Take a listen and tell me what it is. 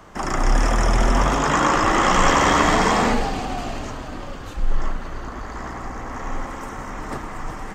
Bus starting engine and driving away.
bus, camera, engine, motor, movie, talk, truck